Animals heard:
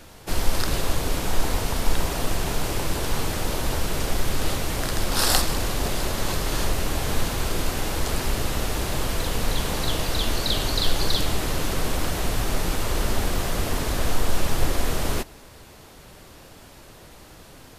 Ovenbird